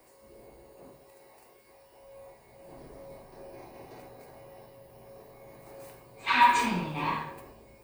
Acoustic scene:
elevator